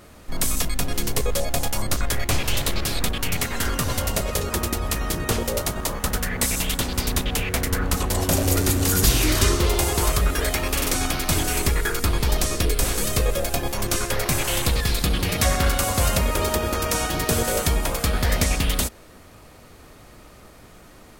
Galaga Song - 16 Weightless
It's time to get some dubstep going! You'll probably hear the original version of this song when playing Galaga Legions Deluxe. This techno musical composition that I created using OpenMPT 1.25.04.00 is what I will use in Galaga Arrangement Resurrection as well. Additional STAR WARS sound effects (including lightaber action, sparks, the sound of Darth Vader breathing, and even General Grievous coughing) are also used in this. The title of the song is "Weightless" and it is also known as "Sixteen!" The title would have been more iconic if you typed in the word WEIGHTLESS in all capital letters and replaced the IG with 16. Phew! It took lots of hard work for me to create this! And watch out – you're gonna collide into General Grievous' loud, asthmatic coughs! The more you hear them, the more annoyed you'll get!
arrangement, composition, coughs, dance, dubstep, effects, electronic, galaga, galaxian, general-grievous, hyperspace, lord-vader, modplug-tracker, music, musical, music-creation, noise, openmpt, sfx, sixteen, sound-effects, sparks, star-wars, stereo, synth, synthesized, techno, video-games, vortex, weightless